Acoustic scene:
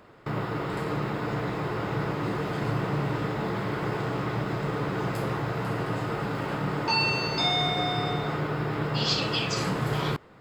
elevator